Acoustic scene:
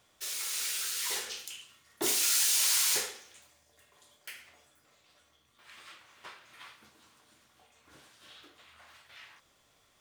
restroom